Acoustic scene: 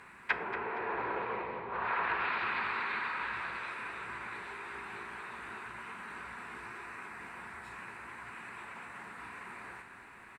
street